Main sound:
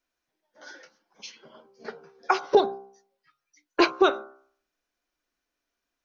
cough